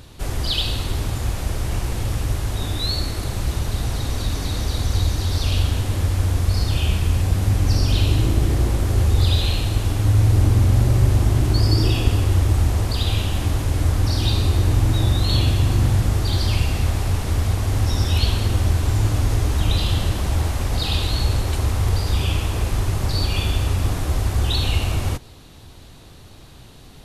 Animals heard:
Eastern Wood-Pewee, Ovenbird, Red-eyed Vireo